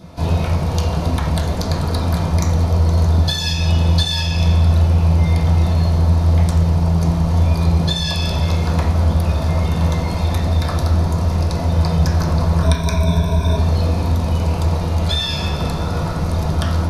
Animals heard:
Blue Jay